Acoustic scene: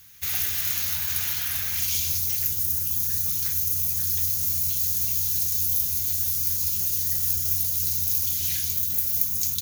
restroom